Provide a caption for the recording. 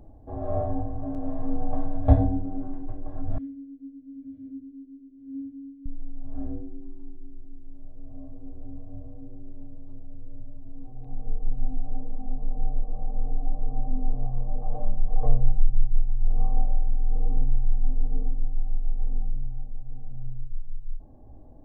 FX SaSc Low Metallic Movement Impacts Hits Metal Cable Car Geofon
Low Metallic Movement Impacts Hits Metal Cable Car Geofon